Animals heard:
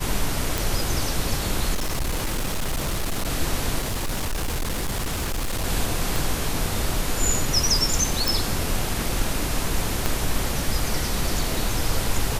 Brown Creeper, Canada Warbler